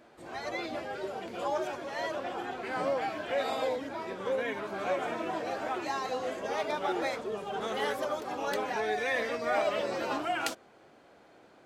crowd ext medium loud walla Cuban men shouting arguing about basketball nearby Havana, Cuba 2008
basketball, Cubans, ext, loud, men